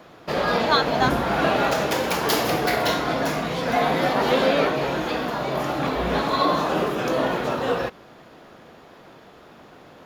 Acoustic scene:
restaurant